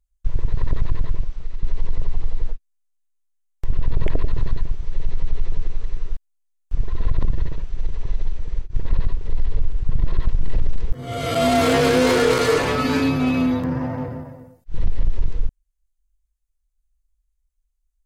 A beast growls and then roars. Originally Created to add some flare to a rather pathetic sounding clip from Final Fantasy X.
frightening, roar, dragons, scary, snarl, Godzilla, monsters, Auron